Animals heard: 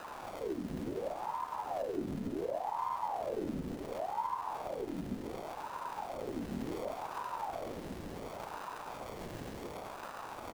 Black-throated Green Warbler, Yellow-rumped Warbler